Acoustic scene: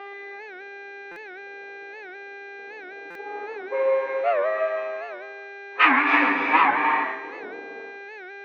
elevator